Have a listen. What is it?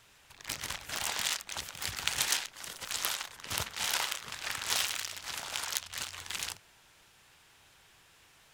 Leaves Crunching
Leaves being crunched on ground.
Walking, Leaves